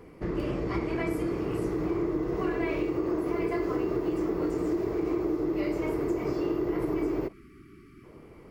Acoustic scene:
subway